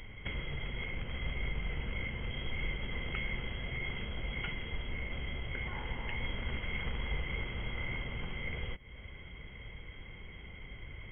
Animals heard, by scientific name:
Boana albopunctata